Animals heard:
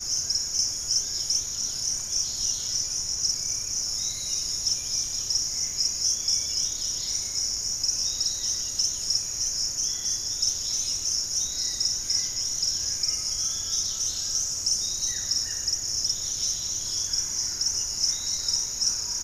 Buff-throated Woodcreeper, Dusky-capped Greenlet, Fasciated Antshrike, Hauxwell's Thrush, Piratic Flycatcher, Thrush-like Wren, Undulated Tinamou